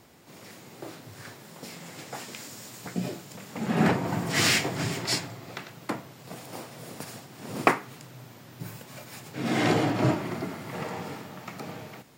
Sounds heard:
wardrobe drawer open close